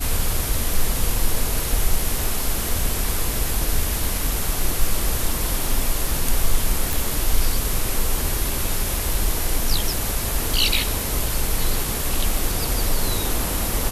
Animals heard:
Eurasian Skylark